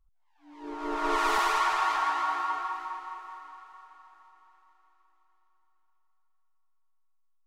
Magic sound 01
Made this in caustic on a phone. Two sounds, one warping effect sweep another fm synth chord sweep.
يرجى مثل ومشاركة
black, effect, evil, game, game-sound, magic, rpg, sorcery, spell, transition, wand, witch, wizard